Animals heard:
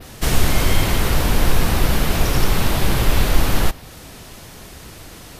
Blue Jay